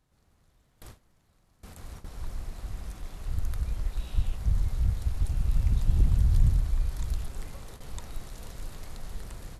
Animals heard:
Red-winged Blackbird